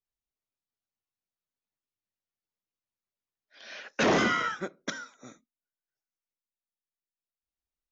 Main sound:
cough